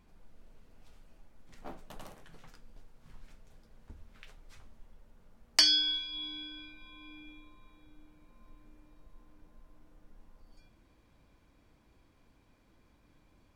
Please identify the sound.
Lil' one
A metal bar on a string.
chimes, metal, metal-bar, metallic, percussion, rotation